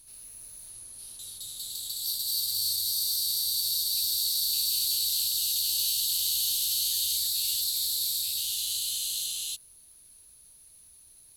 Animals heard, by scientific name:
Neocicada hieroglyphica